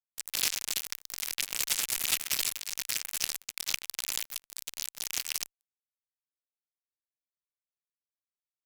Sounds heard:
crumpling and crinkling